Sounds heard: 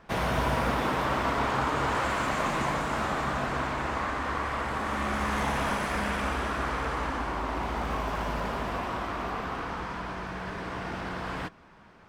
traffic noise and roadway noise, motor vehicle (road), vehicle